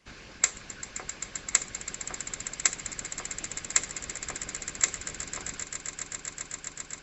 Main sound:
valve